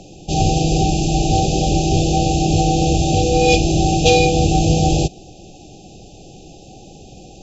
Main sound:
slide rail